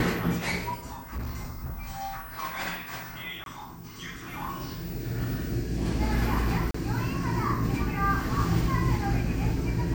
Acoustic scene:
elevator